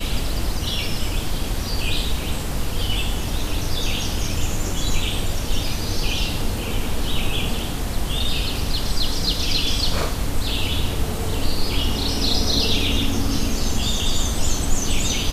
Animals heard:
Black-and-white Warbler, Blackburnian Warbler, Chestnut-sided Warbler, Common Yellowthroat, Indigo Bunting, Mourning Warbler, Ovenbird, Red-eyed Vireo